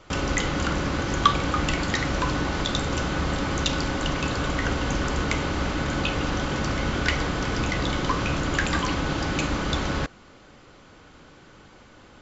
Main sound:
pump